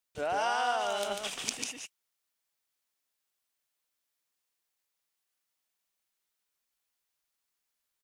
Recorded at a protest to save Anvil Hill, on the way to write out human sign that says "save Anvil Hill" - unfortunately the plans to build more mines has gone ahead.